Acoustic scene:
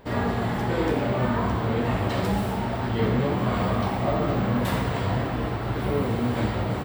cafe